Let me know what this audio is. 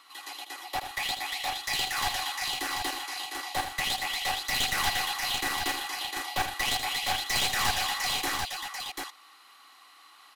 Talk Fauxer
Vox thats been effected and gitched with a vol swell
vocals, glitch, vox